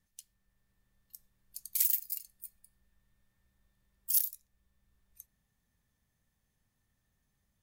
playing with my keys
giving, keys, playing-with-keys, grab-keys, give-keys, grabbing